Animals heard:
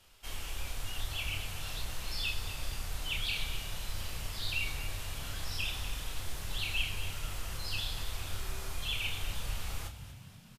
Hermit Thrush, Red-eyed Vireo